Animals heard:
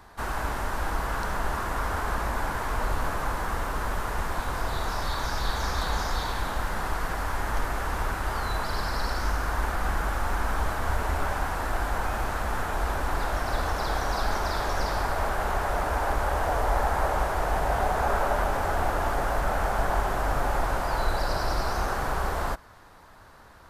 Black-throated Blue Warbler, Blackburnian Warbler, Ovenbird